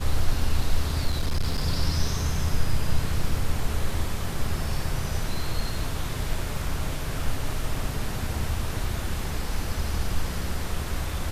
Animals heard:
Black-throated Blue Warbler, Black-throated Green Warbler, Pine Warbler